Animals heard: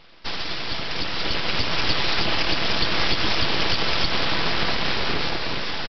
Yellow-breasted Apalis